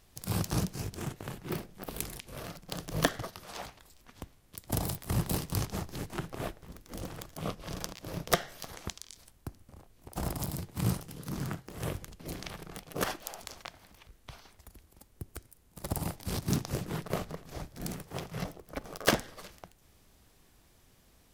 I'm cutting bread with a bread knife
bread, cut, cutting, edible, food, kitchen, knife, seed, seeds, slice, slicing, work